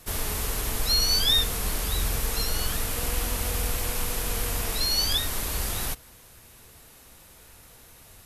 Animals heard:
Hawaii Amakihi